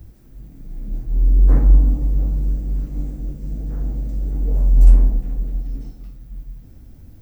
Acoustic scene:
elevator